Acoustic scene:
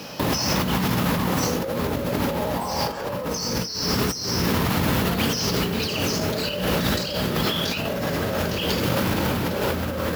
residential area